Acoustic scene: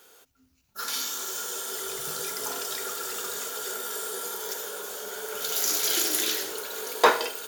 restroom